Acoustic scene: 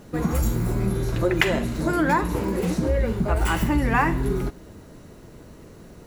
restaurant